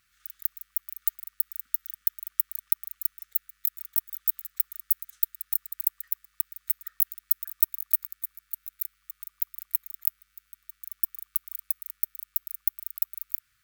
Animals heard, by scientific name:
Barbitistes kaltenbachi